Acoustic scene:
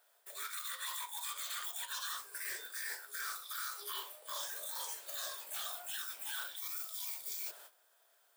restroom